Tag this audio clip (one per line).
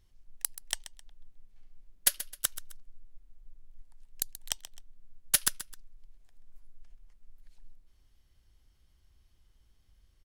pistol
reaload
gun